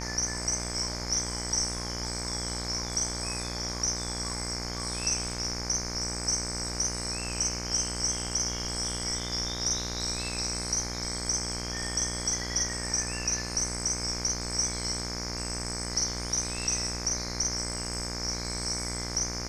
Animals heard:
Black-faced Antthrush, Black-tailed Trogon, Dusky-capped Greenlet, Dusky-throated Antshrike, Hauxwell's Thrush, Long-winged Antwren, Paradise Tanager, Plumbeous Pigeon, Spot-winged Antshrike